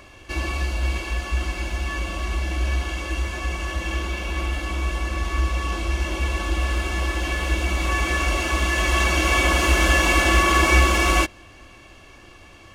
waves in vase
ocean waves re-recorded inside a vase using miniature omni's.
HR824-> EM172-> TC SK48.